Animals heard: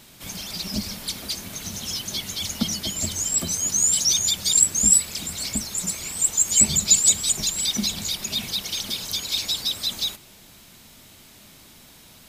Red-cheeked Cordonbleu, Scarlet-chested Sunbird